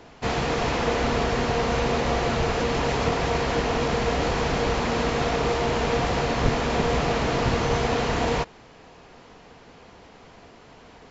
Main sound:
fan